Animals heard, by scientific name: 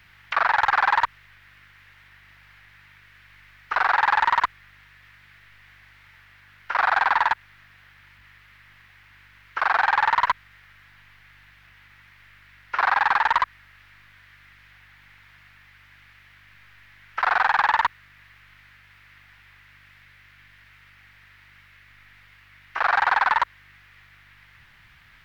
Rhacocleis germanica